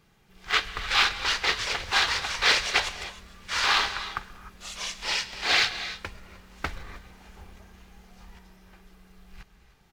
wipe feet on doormat
wiping shoes on a doormat
doormat, foot, mat, welcome, wipe, wiping